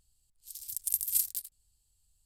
Handling coins, and pouring them back and forth between hands.
percussive, handling, money, metal, percussion, metallic, jingle, currency, coins